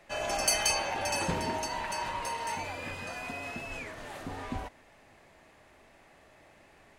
lewes cheers & bell & drum
Lewes bonfire night parade, England. Crowds of people dress in historic costumes and burn effigies of the pope and political leaders. Lots of bangs, fireworks going off, chanting, shouting.
march, fireworks, bonfire, crowd, lewes, noisy, people, bangs